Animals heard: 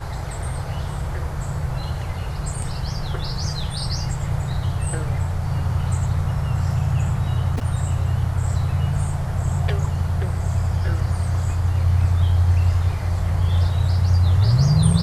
Common Yellowthroat, Gray Catbird, unidentified bird